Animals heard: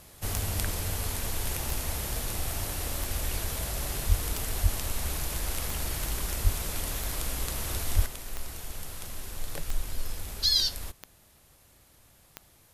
Hawaii Amakihi